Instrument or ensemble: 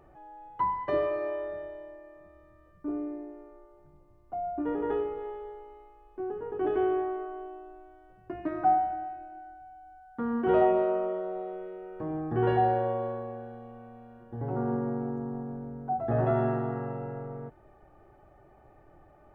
solo piano